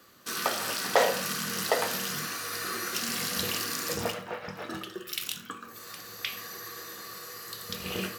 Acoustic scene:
restroom